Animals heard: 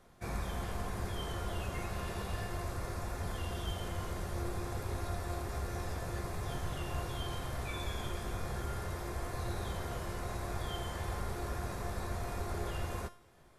Red-winged Blackbird